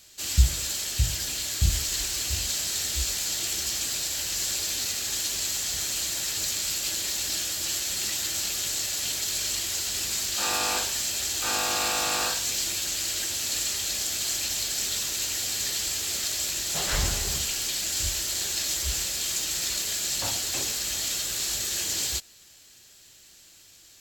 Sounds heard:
bell ringing, door open close, footsteps, running water